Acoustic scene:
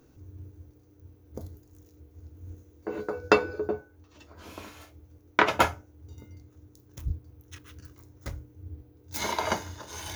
kitchen